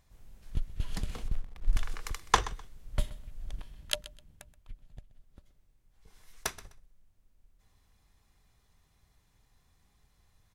A folding chair being set up and closed. Creaks, clinks, and slams. Recorded on Zoom H1n